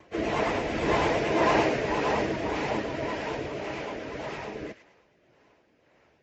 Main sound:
fan